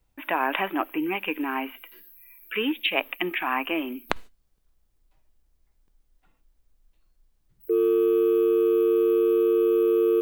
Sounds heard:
telephone, alarm